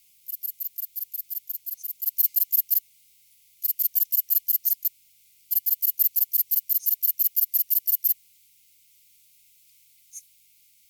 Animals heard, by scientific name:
Sepiana sepium